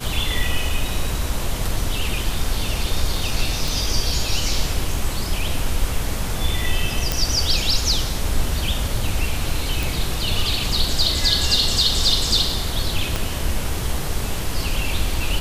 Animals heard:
American Robin, Chestnut-sided Warbler, Eastern Wood pewee, Ovenbird, Red-eyed Vireo, Wood Thrush